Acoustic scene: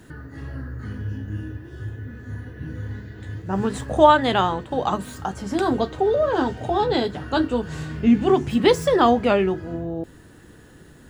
cafe